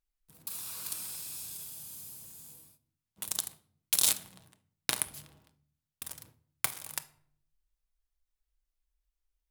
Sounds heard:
hiss